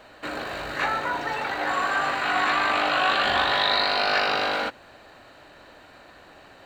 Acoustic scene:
cafe